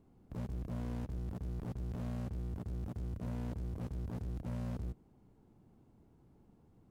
a basic low glitch rhythm/melody from a circuit bent tape recorder
bent, circuitbending, glitch, electricity, noise, electronic, power, lofi, bass, hum